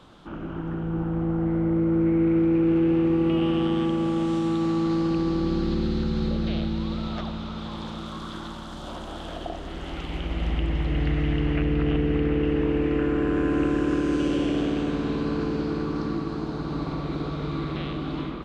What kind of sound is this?
Sonic Ambience 2
A slow, melodic, background soundscape derived from various field recordings.
ambience, atmosphere, background, drone, evolving, melodic, soundscape